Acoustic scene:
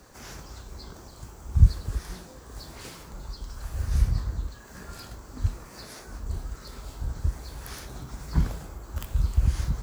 park